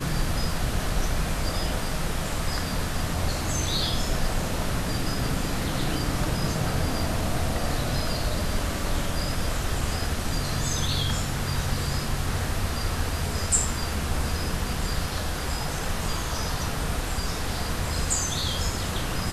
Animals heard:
Rufous-capped Warbler